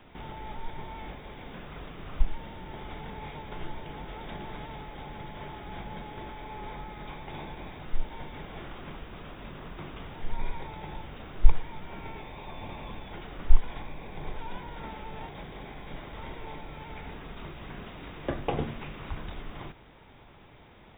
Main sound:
mosquito